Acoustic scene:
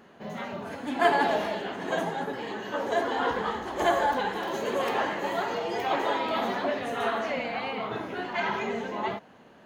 crowded indoor